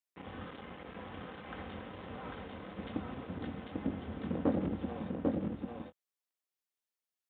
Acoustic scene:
residential area